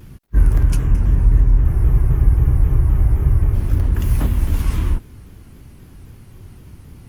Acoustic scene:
car